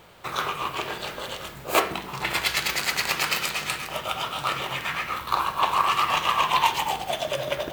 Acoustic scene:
restroom